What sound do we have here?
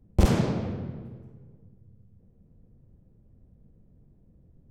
It's a little deep but I didn't want a wimpy backfire.
backfire, boom, car, combustion, engine, misfire, motor